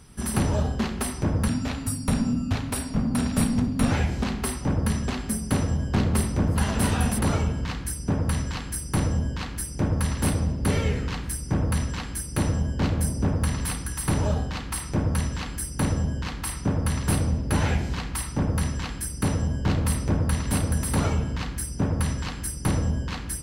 A lot of Taiko drums and shouts arranged into one decent loop.
drums, japan, taiko